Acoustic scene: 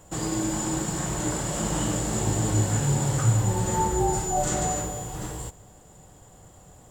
elevator